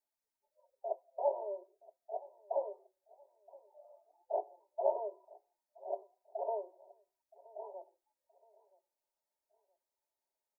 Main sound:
throat clearing